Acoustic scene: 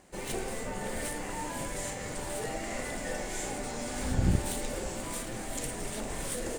crowded indoor